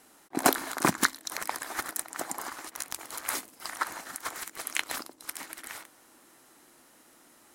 delphis MARLBORO PACKET CRUNCH
MARLBORO CIGARETTE PACKET CRUNCHING IN MY FINGERS
packet, folie, crunch, marlboro, delphis